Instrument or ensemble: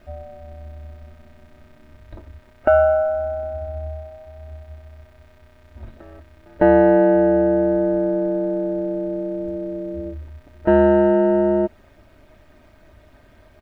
electric guitar